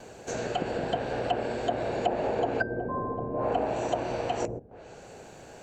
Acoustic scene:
car